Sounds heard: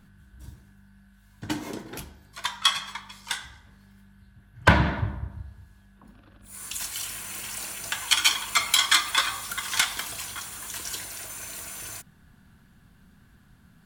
cutlery dishes, running water, wardrobe drawer open close